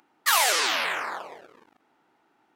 power down
Made with the DirectWave plugin in FL Studio 20, Recorded in FL Studio, Processed in Audacity.